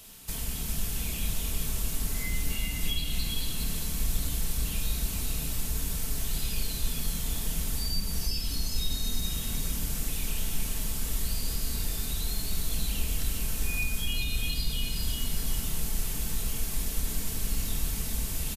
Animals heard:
Eastern Wood pewee, Hermit Thrush, Red-eyed Vireo